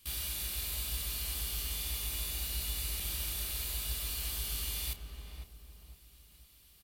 Created using spectral freezing max patch. Some may have pops and clicks or audible looping but shouldn't be hard to fix.
Sound-Effect, Soundscape, Background, Perpetual, Still, Everlasting, Freeze, Atmospheric